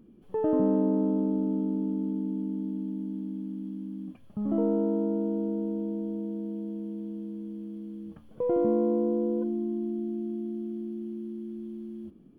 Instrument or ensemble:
electric guitar